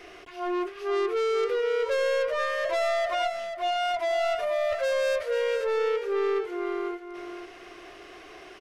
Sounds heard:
wind instrument and woodwind instrument, musical instrument, music